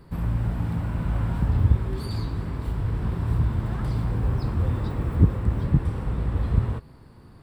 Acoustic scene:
residential area